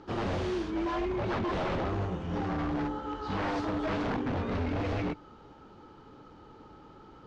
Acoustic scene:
crowded indoor